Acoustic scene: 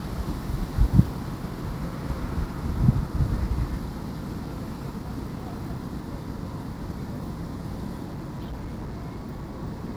residential area